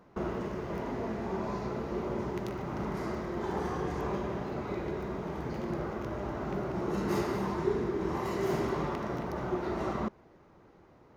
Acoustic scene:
restaurant